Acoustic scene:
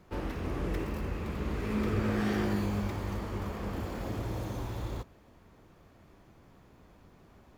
street